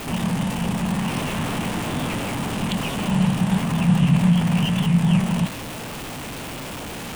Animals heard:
Eurasian Skylark